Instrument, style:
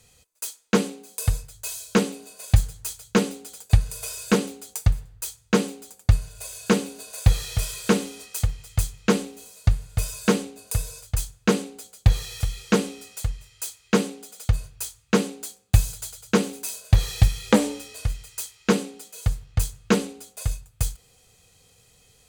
drum kit, rock